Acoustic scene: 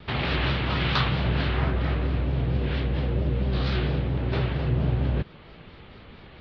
elevator